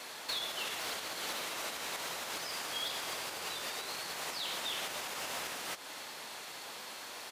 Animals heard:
Blue-headed Vireo, Dark-eyed Junco, Eastern Wood pewee